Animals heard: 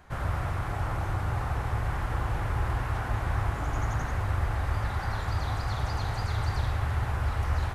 Black-capped Chickadee, Ovenbird